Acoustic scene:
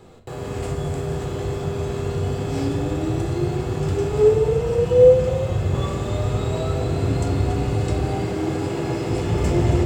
subway